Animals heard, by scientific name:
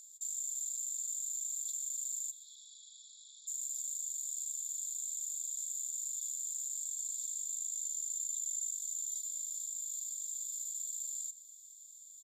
Phyllopalpus pulchellus